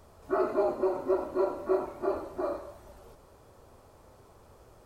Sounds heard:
bark, dog, domestic animals and pets, animal